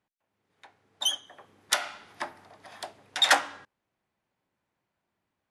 Unlocking Door
This is the sound of the door being unlocked. Made with my Canon camcorder.
locking, knob, click, sound, lock, unlocking, door